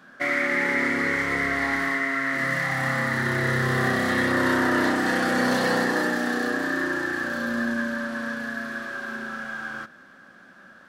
Bench Saw Ripping Once
A stereo field recording of a 2 hp circular bench site (portable)saw ripping Oak. Rode NT4>Fel battery preamp>Zoom H2 line in
machinery, wood, bench-saw, electric, circular-saw, crosscutting, field-recording, woodwork, circular, mechanical, sawing, joinery, cutting, carpentry, machine, saw